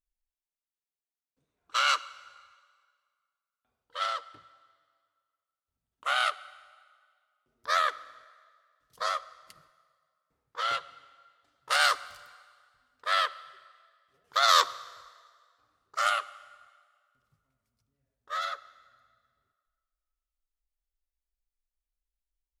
Raven Caw
A raven close mic'd using an sE Electronics large diaphragm condenser into a Zoom H6n. Lots of takes and variations of the raven's cawing.
bird, birds, birdsong, caw, crow, nature, raven